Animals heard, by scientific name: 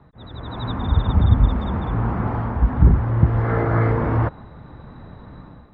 Teleogryllus emma